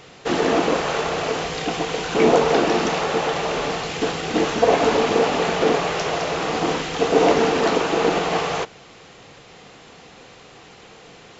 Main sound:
pump